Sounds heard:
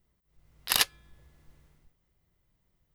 camera, mechanisms